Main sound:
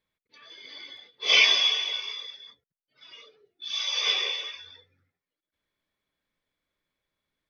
sigh